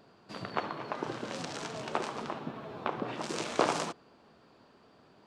AMB S FIREWORKS 2014
I recorded 4th of July festivities in my east Los Angeles neighborhood with a pair of Beyerdynamic MC930s, connected to a Sound Devices 702T recorder. Unfortunately, like a jackass, I forgot to properly charge my battery, and the recorder quit after a mere 4 and a half minutes. It is what it is for this year; I will record more next year.
battle, bomb, boom, explosion, fire-crackers, firework, fire-works, fireworks, fourth-of-july, missile, rocket